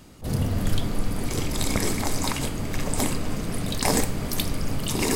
This is the sound of someone drinking on a fontain on the Roc Boronat building in UPF campus of Poblenou. The background noise is due to the engine of the fontain. It was recorded at 13:30.
Recorded using Zoom H4, normalized and fade-in/fade-out added with Audacity.
drink, campus-upf, UPF-CS12, water, Roc-Boronat, fontain